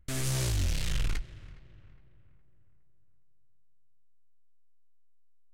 Reece Drop 2
Closed, Vermona, House, Sample